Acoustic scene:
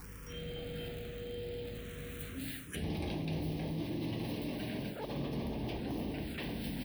elevator